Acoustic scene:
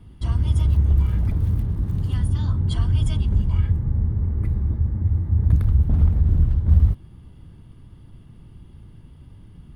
car